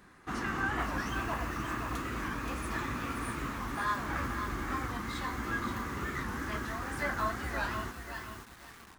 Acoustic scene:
subway